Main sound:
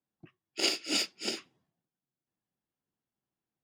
sniff